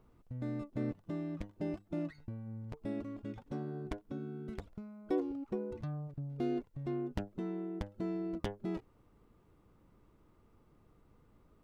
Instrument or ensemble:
acoustic guitar